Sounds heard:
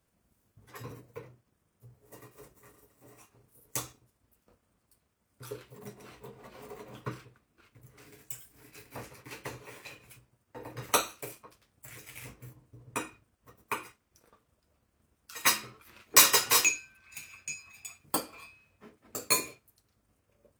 cutlery dishes